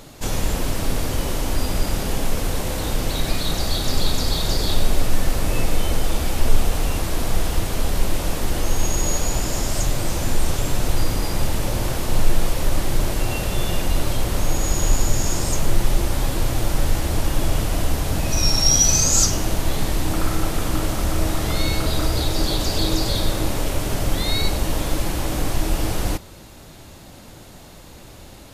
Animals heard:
Barred Owl, Black-throated Green Warbler, Blackburnian Warbler, Hermit Thrush, Ovenbird